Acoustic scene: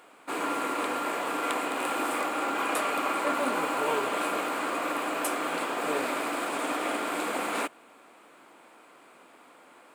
subway